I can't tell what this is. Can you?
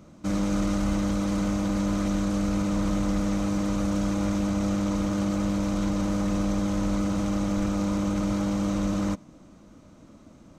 dishwasher start stop short
The short sound of a dishwasher, starting, pumping water in the machine and stoping.
Recorded with the Sound Devices MixPre-6 recorder and the Oktava MK-012 microphone.